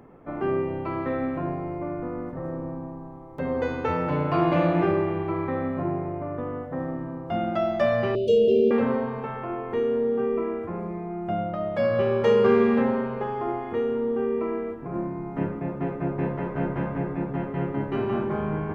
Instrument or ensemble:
solo piano